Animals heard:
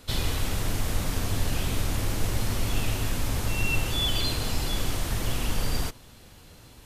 Hermit Thrush, Ovenbird, Red-eyed Vireo